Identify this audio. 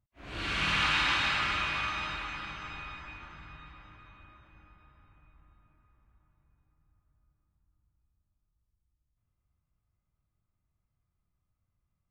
Horror Cinema 6 2014
I suppose one could call this an impact sound. It's not too abrupt, but given the right atmosphere I'm sure it can be used as one.
Created with an EMX-1, Prism, Absynth 5, and processed through Alchemy.
Spooky, Atmosphere, Ambient, Impact, Creepy, Cinematic, Tense, Horror, Sound-Design, Film